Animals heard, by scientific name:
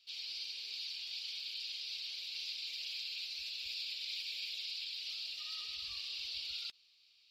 Henicopsaltria eydouxii